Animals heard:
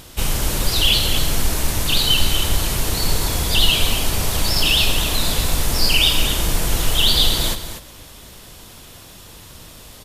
Eastern Wood pewee, Red-eyed Vireo